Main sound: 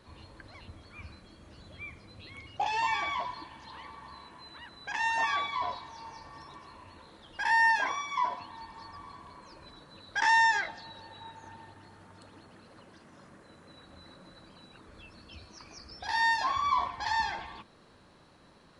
bird chirp